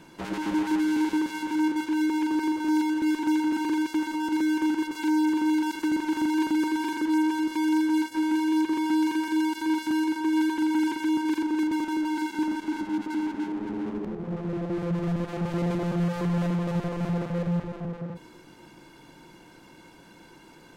This technological drone sound was made from what was originally a chaotic recorder sound file.